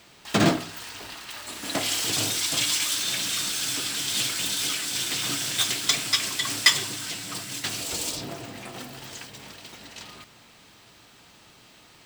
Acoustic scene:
kitchen